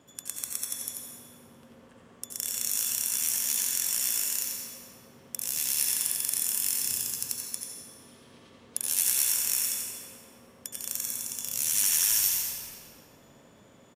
Whirr of a fishing reel
reel, rod, fishing, roll, click, stereo, whirr